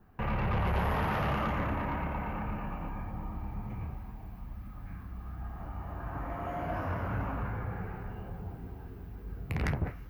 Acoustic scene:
residential area